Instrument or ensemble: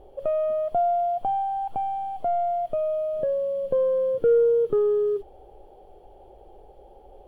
electric guitar